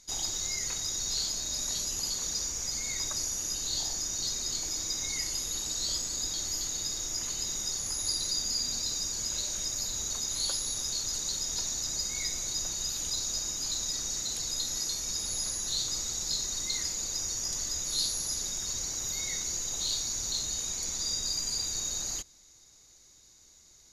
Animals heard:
Spot-winged Antshrike